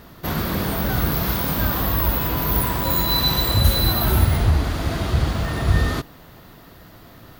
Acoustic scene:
street